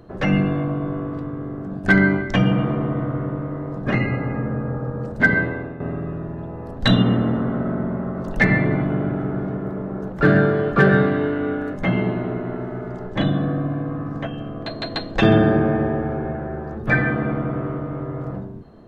Piano playing; bad; medium distant
Recording of nonsense piano playing.
bad, playing